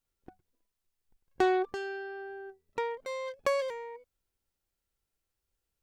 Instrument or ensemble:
acoustic guitar